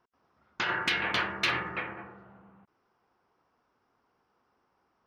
vent crawl
crawl, dev, fnaf, gamedev, games, homemade, vent, ventcrawl